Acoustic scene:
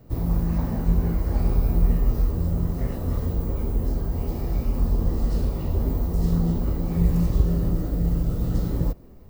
elevator